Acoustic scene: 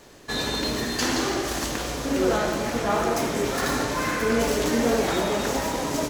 subway station